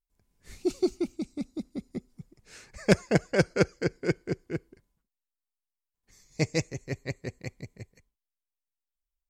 AS076768 Amusement
voice of user AS076768
amusement, diversion, entertainment, human, male, man, recreation, vocal, voice, wordless